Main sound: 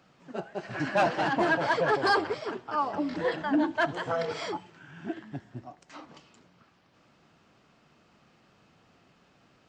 laughter